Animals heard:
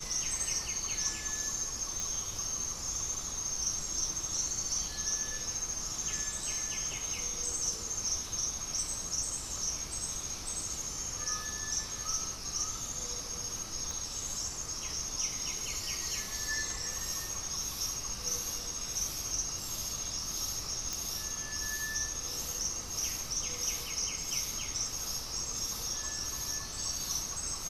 Black-faced Antthrush, Cinereous Tinamou, Gray-fronted Dove, Great Antshrike, Undulated Tinamou, White-winged Becard